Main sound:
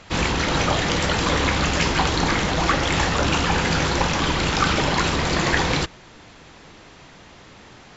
pump